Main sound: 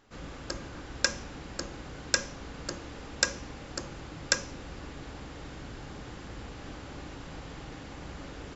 valve